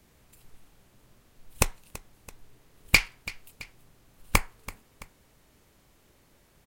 This Foley sample was recorded with a Zoom H4n, edited in Ableton Live 9 and Mastered in Studio One.
dreamlike, struck